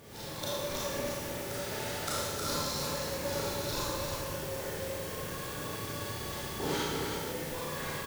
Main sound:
mosquito